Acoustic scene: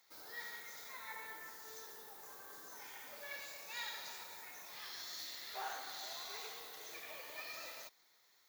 park